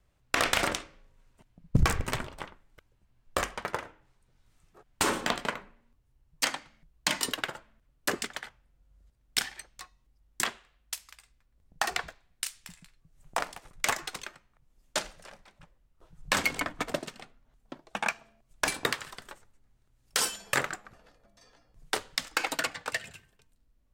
Small Plastic Break Sounds SFX
Small plastic part crashing into misc. objects around workshop and breaking. Good for small plastic items being broken.